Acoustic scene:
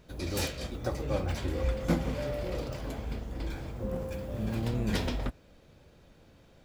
restaurant